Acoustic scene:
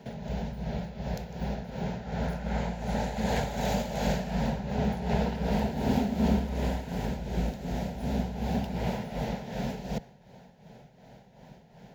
street